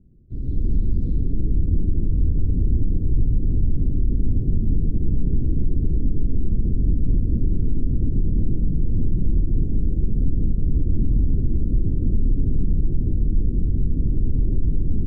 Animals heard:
American Crow, Blackburnian Warbler, Dark-eyed Junco, Ovenbird